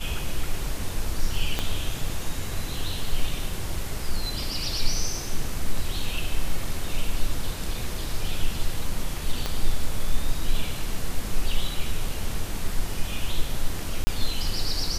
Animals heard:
Black-throated Blue Warbler, Eastern Wood pewee, Ovenbird, Red-eyed Vireo